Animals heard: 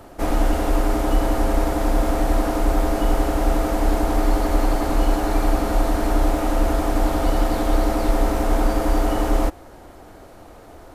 American Robin, Common Yellowthroat